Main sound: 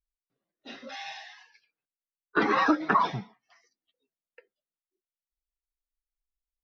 cough